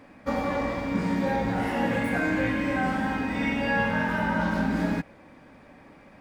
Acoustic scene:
cafe